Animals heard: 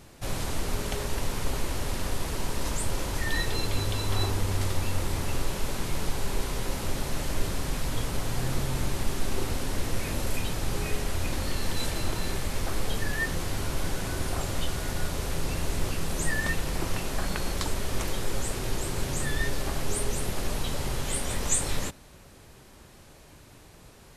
Green Jay, Yellow-backed Oriole, unidentified bird